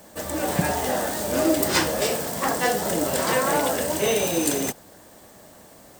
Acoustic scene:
restaurant